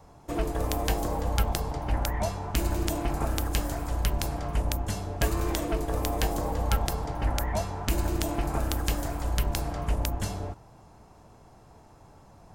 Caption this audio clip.
090 Procrustes rhythm 2 Am
Multi-layered rhythm loop at 90 bpm
atmospheric, percussion, processed, shuffling